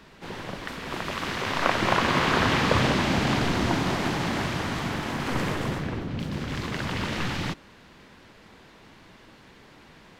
Waves On Pebble Beach
A stereo field-recording of waves breaking on a pebble beach. Zoom H2 rear on-board mics, handheld close to the water's edge and pointing down towards the breaking waves and foamy backwash. No birds or vessels. Recorded on a cold and foggy day.
pebbles, sea, stereo, waves